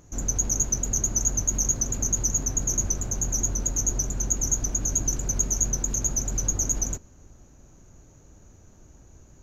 Industrial fan 4
Big industrial fan recorded by Lily Kinner.